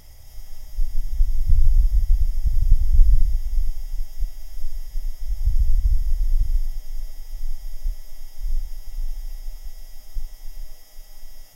Mars field recording (NASA)
Soundscape recording from the Perseverance rover, Feb. 20, 2021. Jezero Crater, Mars.
ambiant, field-recording, hum, machine, mars, nasa, space, whirring, wind